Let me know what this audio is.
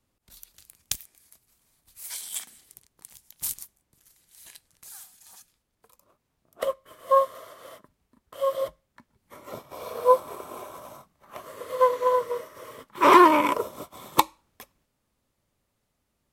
Pushing The Straw
A fresh straw being pushed into a soft drink cup and scraping along the plastic lid.
One of the few sounds that give me goosebumps on my arms ...
Cola, Straw, Food, Fast, Drink, Cup, Soft, Painful, Coke